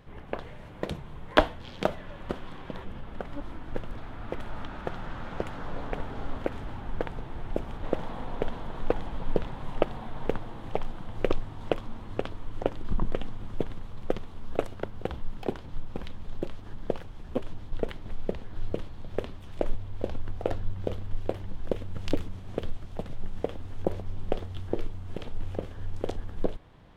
heels on city sidewalk
Sounds of a woman in heels walking down some marble steps then down the sidewalk at various speeds. This was recorded in the city of San Francisco on Chestnut street at 6pm.